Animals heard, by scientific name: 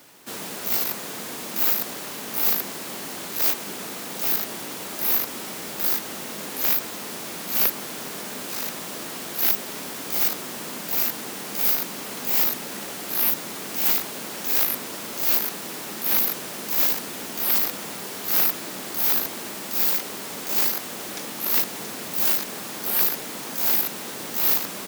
Pseudosubria bispinosa